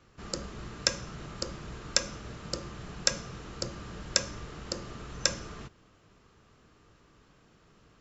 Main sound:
valve